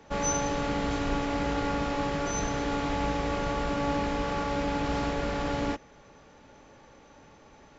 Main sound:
fan